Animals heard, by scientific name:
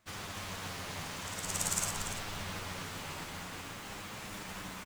Chrysochraon dispar